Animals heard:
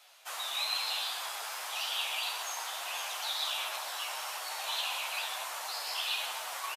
Black-throated Green Warbler, Eastern Wood pewee, Red-eyed Vireo, Red-winged Blackbird, Song Sparrow